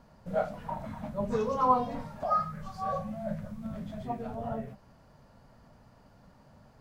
Pub Ambience
A stereo field recording of entering a pub in Wales, UK. Languages heard are Welsh and English. Zoom H2 front on-board mics.